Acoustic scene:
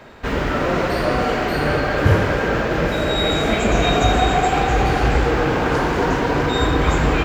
subway station